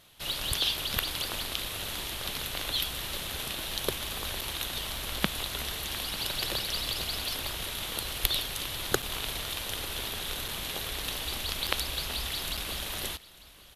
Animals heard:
Hawaii Amakihi